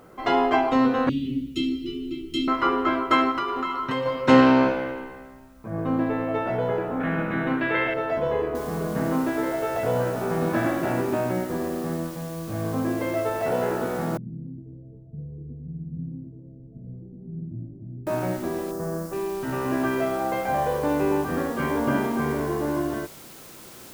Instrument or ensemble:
solo piano